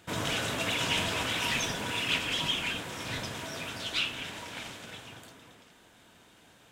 20160719 afternoon.rural.54
Afternoon ambiance in an orchard at a central Spanish country house: birds chirping and fluttering (mostly House Sparrow), sheep bells in background. Recorded near Madrigal de la Vera (Cáceres Province, Spain) using Audiotechnica BP4025 > Shure FP24 preamp > Tascam DR-60D MkII recorder.
orchard, field-recording, summer, bells